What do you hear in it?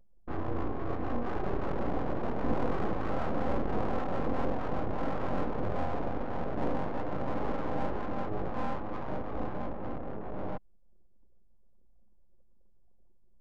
Elementary Wave 11v2
Remix of the original, has been five years since I uploaded the original so consider this a 5 year anniversary. So thanks everyone for the love/ comments and support. Appreciate all of you and hope to keep going on.
Slightly slowed down, reverbed & delayed moar, louder and looped twice.
Original.
Same version with two other sounds added.
This sound or sounds was created through the help of VST's, time shifting, parametric EQ, cutting, sampling, layering and many other methods of sound manipulation.
6, ambiance, ambient, basic, Dreamscape, echo, editing, effects, Elementary, generated, loading, loops, music, reverb, sampling, screen, shifting, sounds, synth, time, vsts, wave